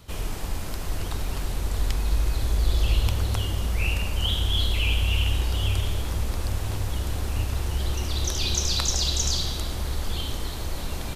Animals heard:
Ovenbird, Red-eyed Vireo, Scarlet Tanager